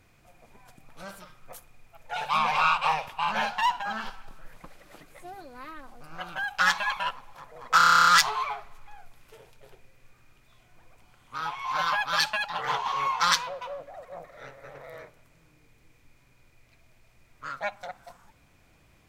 cibolo geese01
Geese honking at Cibolo Creek Ranch in west Texas.
animal, geese, honking, texas